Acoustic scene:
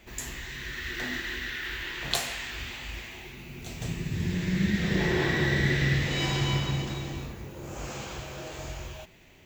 elevator